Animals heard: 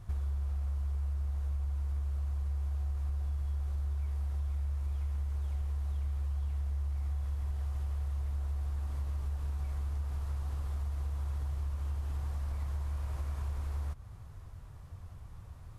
Northern Cardinal